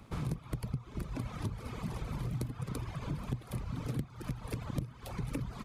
Evaporator tank in a chemical Plant
The liquid product hits against the inner walls of the evaporator tank. There are about 21,000 cubic meters per hour! Recorded with a H4n and wind filter
evaporator, h4n